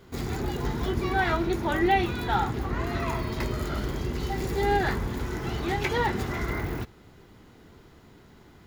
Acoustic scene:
residential area